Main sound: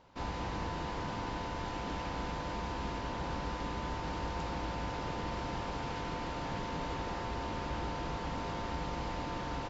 pump